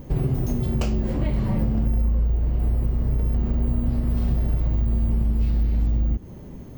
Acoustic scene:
bus